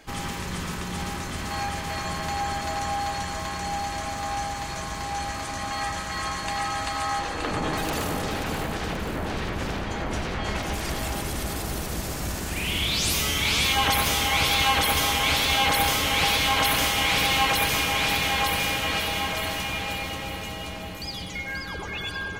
qbist reggae
Sounds ensue
source:
atmospheric, dub, electronic, manipulation, noise, reggae, soundscape, synthesized